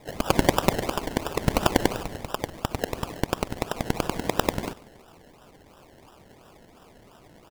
Hattab margaux 2017 2018 bicycle wheel
For this sound I recorded, I changed the tempo (82.00) and I used a reverberation (75) to reproduce the sound of a bike running.
bike, mechanic